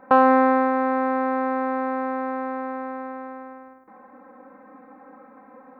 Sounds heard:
keyboard (musical), musical instrument, music